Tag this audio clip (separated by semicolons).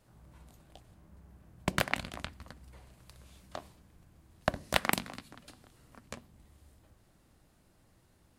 2014; doctor-puigvert; february; mysounds; sonsdebarcelona